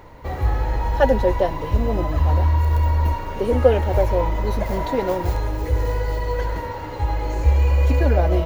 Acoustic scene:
car